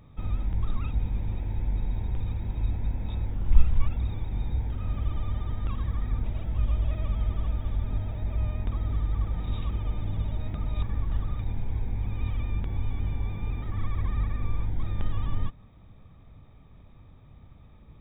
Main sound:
mosquito